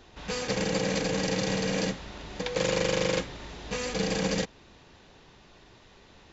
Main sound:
slide rail